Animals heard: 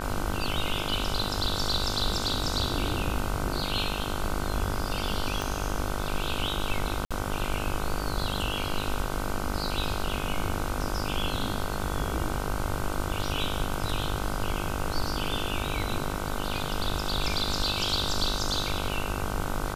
Black-throated Blue Warbler, Eastern Wood pewee, Ovenbird, Red-eyed Vireo